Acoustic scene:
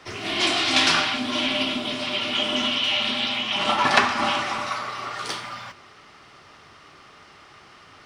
restroom